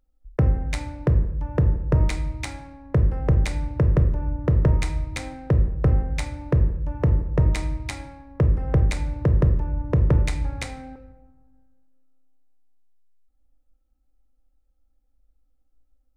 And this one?
One more beat with piano by Decent.
Hip-Hop, kick, decent, beat, music, drum, piano, rap